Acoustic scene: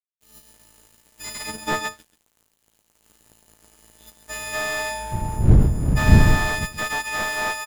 kitchen